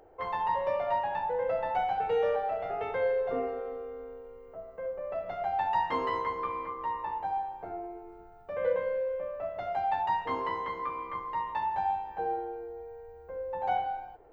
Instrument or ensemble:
solo piano